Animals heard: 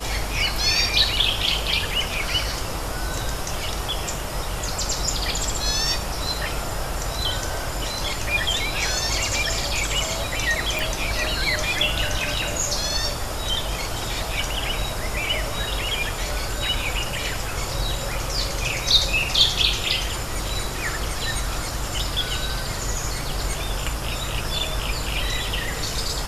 Gray-backed Camaroptera, Variable Sunbird